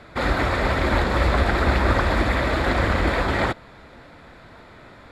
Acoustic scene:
park